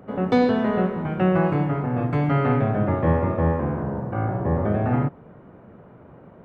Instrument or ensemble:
solo piano